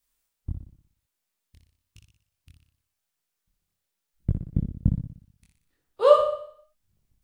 hit mic 2
test sm58 hit
sm58, hit, test